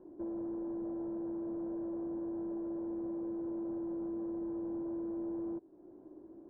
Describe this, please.
just a clip of my shopvac while I was vaccuming my studio :)